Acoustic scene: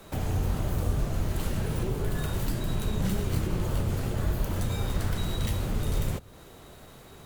subway station